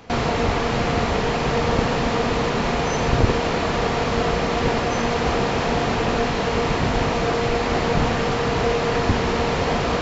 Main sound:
fan